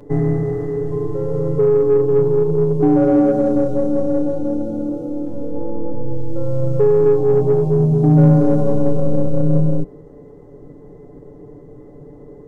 Temple bowls 1
Temple bowls treated with various Max/Msp delay and harmonisers.
bowls, percussion